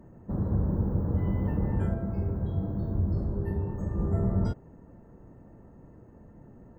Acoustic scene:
car